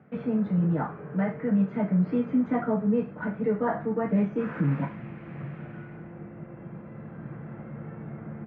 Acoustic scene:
bus